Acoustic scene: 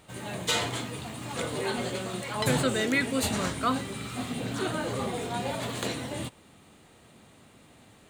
crowded indoor